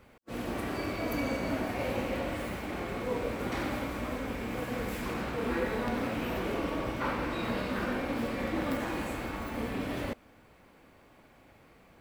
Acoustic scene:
subway station